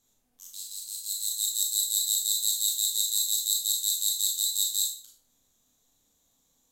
Grasshopper Singing
Singing, Grasshopper, Insect